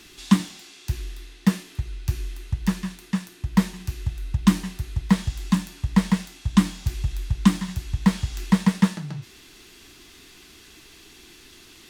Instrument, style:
drum kit, rock